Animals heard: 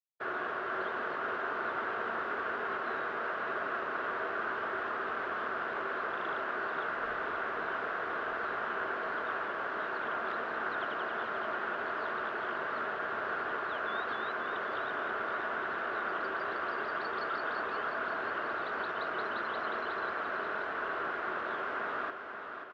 Eurasian Skylark, Hawaii Amakihi